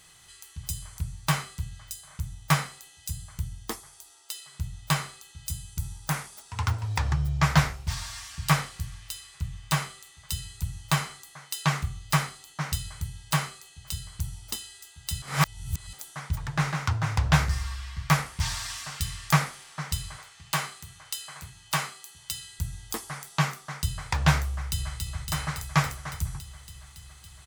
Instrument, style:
drum kit, funk